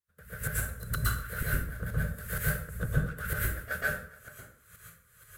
TechOddLoop6 LC 110bpm
loop, odd, techno